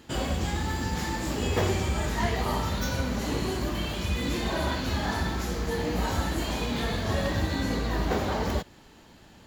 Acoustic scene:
cafe